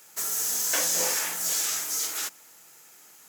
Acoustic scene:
restroom